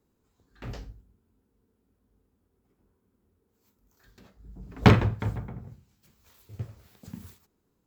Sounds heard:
door open close, footsteps